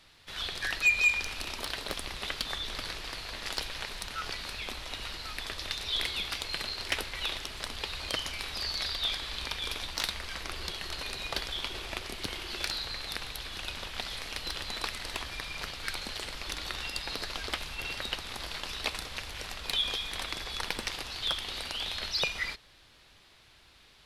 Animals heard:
Apapane, Hawaii Amakihi, Iiwi